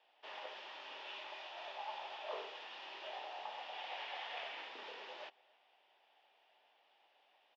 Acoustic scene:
restroom